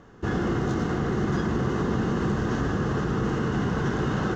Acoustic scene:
subway